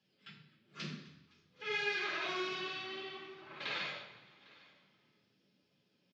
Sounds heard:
squeak, door, domestic sounds and home sounds